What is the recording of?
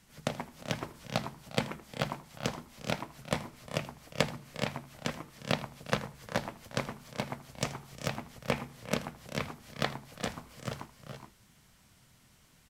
ceramic 12c squeakysportshoes run
Running on ceramic tiles: squeaky sport shoes. Recorded with a ZOOM H2 in a bathroom of a house, normalized with Audacity.
footstep, steps